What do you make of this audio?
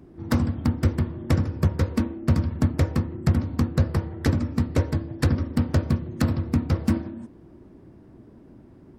Barril prensado
En algunos pueblos venezolanos en vez de usar la tambora, utilizan este tambor, el cual tiene forma de barril. El cuero es fijado con prensas de metal. De uso en las parrandas venezolanas.Este sonido lo grabamos como parte de una entrevista que le realizamos a Rafael Rondón, director del grupo "El Valle". Se realizó una grabación simple con un celular Sony y luego se editó con Audacity, se ecualizó y normalizó.
"In some Venezuelan towns, instead of using the tambora, they use this tambor, which is shaped like a barrel. The leather is fixed with metal presses. For use in Venezuelan parrandas. We recorded this sound as part of an interview we conducted with Rafael Rondón, director of the group "El Valle".